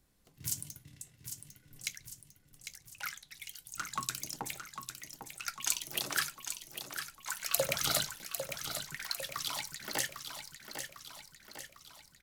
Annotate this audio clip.
water scoop drip with hand bathroom acoustic
hand, scoop, water, drip, bathroom